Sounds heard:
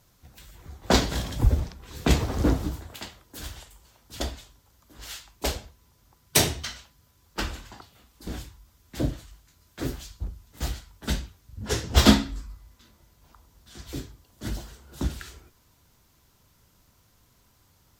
footsteps, light switch, window open close